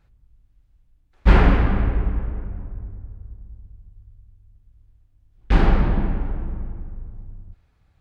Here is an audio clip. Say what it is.
Jumping on Wooden Plate in Hall
In a pretty big empty basement at our school (HKU - KMT, Hilversum, Netherlands) there's a big wooden plate covering something. I made a friend jump on it. Big boom! I'm sorry that the loudest jump caused a distorted recording (clipping).
Recorded in Stereo (XY) with Rode NT4 in Zoom H4.
bang, bass, smash, boom, big, jump, wooden, thumping, crash, bouncing, wood, thump, hall, booming, explosive, explosion, grand, huge, bounce, church, plate, jumping